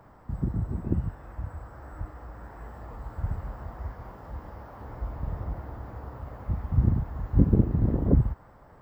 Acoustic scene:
residential area